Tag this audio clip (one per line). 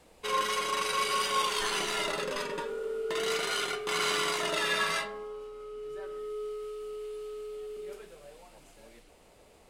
futurist
Intonarumori
Russolo